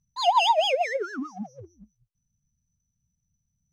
Lose Funny Retro Video Game
Created using the fantastic Chiptone synthesizer.
80s, arcade, dry, fail, funny, game, jump, loose, lose, lost, old, oldschool, power, retro, run, sci-fi, simple, synthesizer, synthetic, video, vintage, web